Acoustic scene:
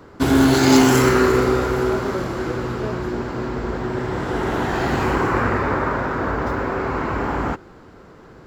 street